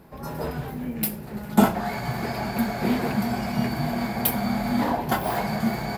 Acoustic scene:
cafe